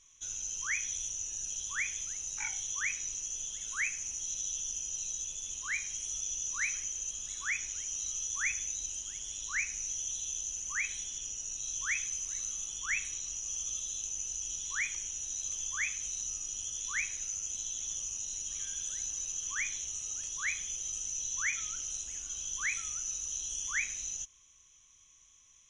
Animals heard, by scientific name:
Boana raniceps, Leptodactylus fuscus